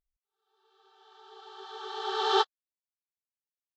fadein choir
A simple EQ'ed Sytrus choir fading in.